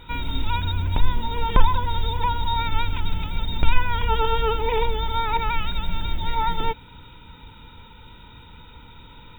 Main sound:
mosquito